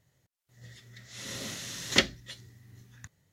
The sound of a metal window sliding closed.